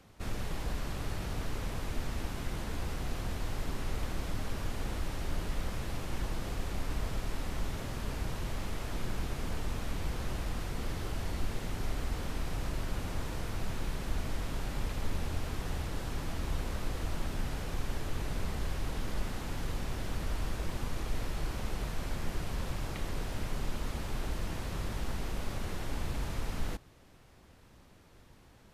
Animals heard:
Black-throated Green Warbler